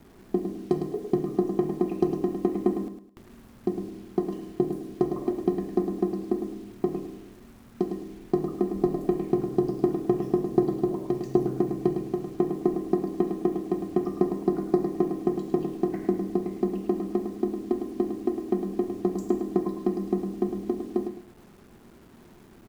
A drain after a water flow: The water seems to build up a physical-mechanic surface tension kept mass in the tube, opens and closes this bubble-entity producing a specific rhythm in the plughole resp. the drainage pipe. It pulses with various plops and splashs, starts off with a firework kind of beat but then one hears a differentiated rhythm of 4-strokes sequences with slugs before these etc. getting slower. Many minutes later it ends (beyond this track). The (hearable) cut is just the censorship of a small abortive piece -- left in to document the recording as recording.
drainage, rhythmic, drain, pulse, water, tube